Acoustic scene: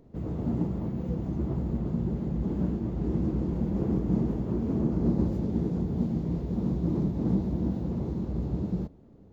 subway